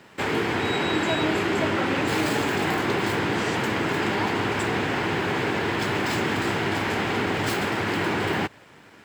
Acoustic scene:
subway station